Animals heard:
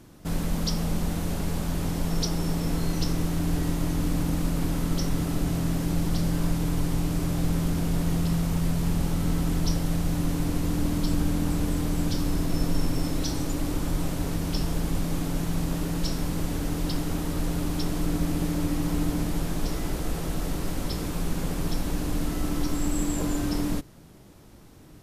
Black-throated Green Warbler, Golden-crowned Kinglet